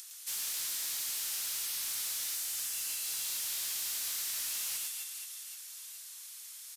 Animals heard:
Hermit Thrush